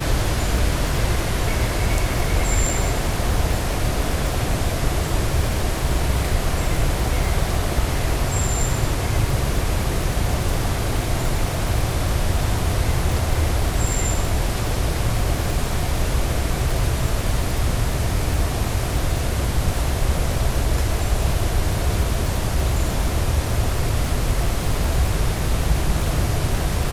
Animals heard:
unidentified bird